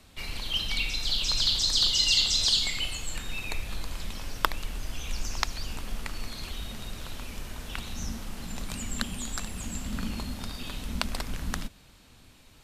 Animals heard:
American Robin, Black-capped Chickadee, Blackburnian Warbler, Eastern Kingbird, Ovenbird, Red-eyed Vireo, Yellow Warbler